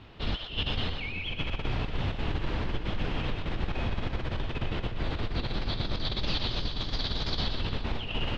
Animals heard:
Ovenbird, Red-eyed Vireo, Scarlet Tanager